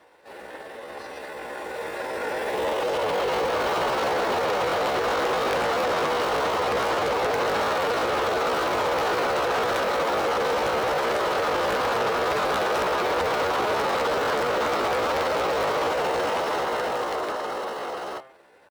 This was recorded at a street stall in Old Delhi. It's a gas stove used for cooking, very often for making chai. You can hear some conversations in the background.
gas, street